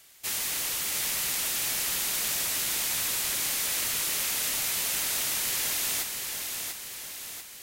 No Signal (Original Interference)
Static, Sound Effect
analogic, antigua, conexion, connection, digital, electric, electronic, glitch, no, noise, old, radio, signal, static, television, tv, vhs